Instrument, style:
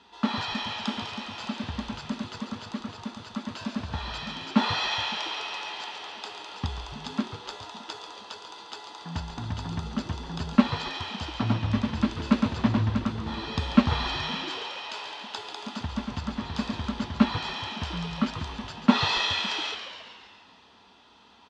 drum kit, jazz